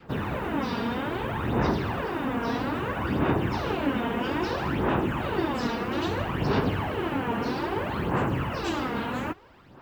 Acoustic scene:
residential area